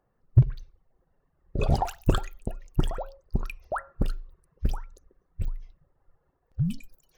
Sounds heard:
sink (filling or washing), gurgling, liquid, domestic sounds and home sounds, water